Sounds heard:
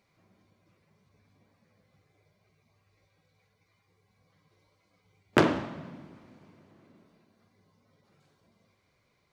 fireworks, explosion